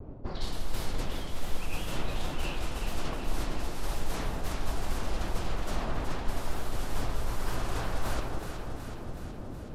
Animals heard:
Ovenbird, Scarlet Tanager